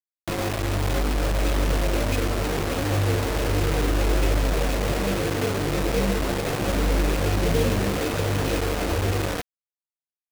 fridge-and-some-bg-after-chorus
Fridge engine sound in a not-so-quiet place. Recorded by Nokia 700 phone; chorus fx after all.
horror, lo-fi, refrigerator, fridge